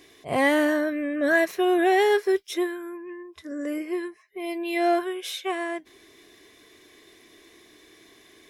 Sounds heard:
female singing, human voice, singing